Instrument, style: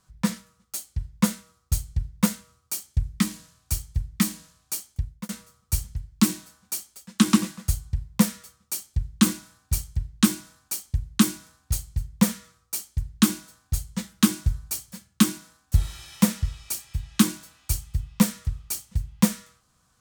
drum kit, rock